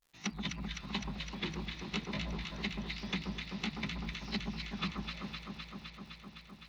Percussion Loop1
A repeatable drum loop created using a Pure Leaf tea bottle, and a Samson USB studio microphone. Recorded on 8/22/15. Altered using Mixcraft 5.
altered, bottle, cleaner, container, drum-loop, drums, improvised, percussion-loop, percussive, recording